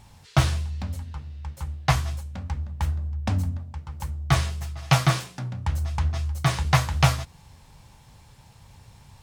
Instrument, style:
drum kit, hiphop